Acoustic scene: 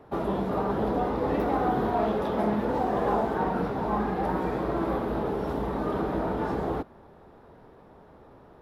crowded indoor